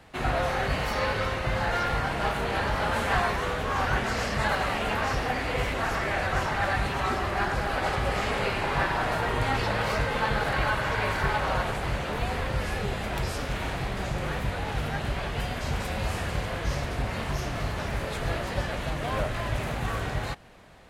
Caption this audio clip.
BUSY STREET CROWD AMBIENCE EXT BARCELONA 11 SEPT 2015 RADIO IN BACKGROUND
Busy street city ambience people Barcelona Catalunya
ambience, Barcelona, Busy, Catalunya, city, people, street